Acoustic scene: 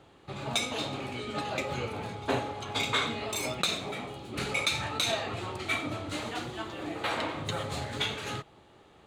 restaurant